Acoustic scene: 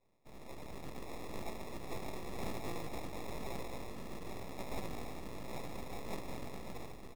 cafe